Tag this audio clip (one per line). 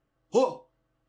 shout
shouting